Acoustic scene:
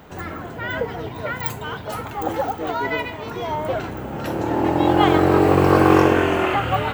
residential area